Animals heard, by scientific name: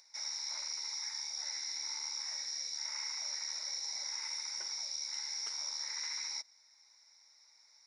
Boana albopunctata, Boana lundii